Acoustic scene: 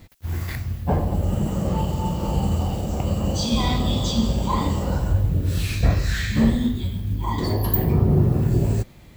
elevator